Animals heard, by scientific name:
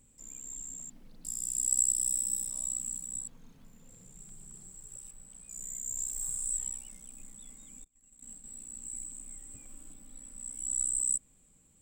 Pteronemobius heydenii